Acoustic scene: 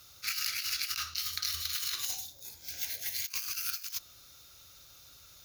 restroom